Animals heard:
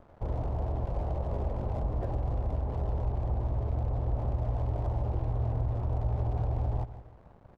Gray Catbird